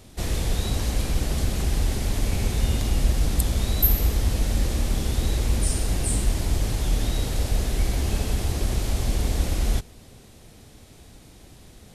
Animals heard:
Eastern Wood-Pewee, Wood Thrush